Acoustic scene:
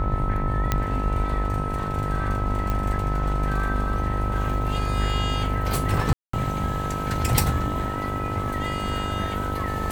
bus